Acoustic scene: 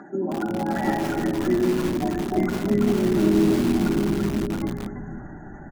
car